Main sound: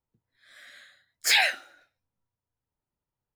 sneeze